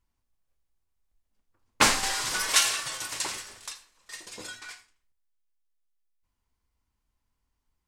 Ikkuna rikki, sorkkarauta / Windows break, breaking glass, panes, with crowbar, splinters tinkle
Ikkunoita, lasiruutuja rikotaan sorkkaraudalla, lasin, sirpaleiden kilinää.
Paikka/Place: Suomi / Finland / Vihti, Leppärlä
Aika/Date: 23.10.1995
Suomi, Rikkoa, Break, Ikkuna, Lasiruutu, Sirpaleet, Sorkkarauta, Ruutu, Field-Recording, Soundfx, Glass, Pane, Crowbar, Splinter, Tinkle, Finnish-Broadcasting-Company, Yleisradio, Window, Yle, Finland, Lasi, Tehosteet